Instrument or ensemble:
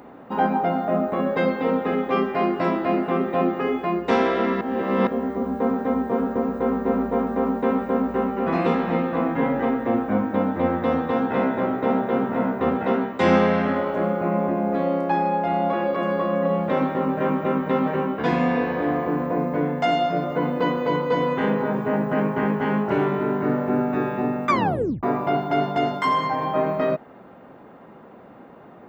solo piano